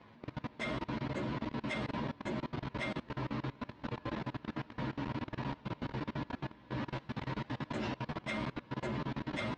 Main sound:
valve